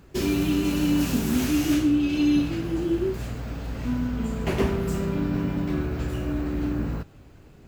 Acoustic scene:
cafe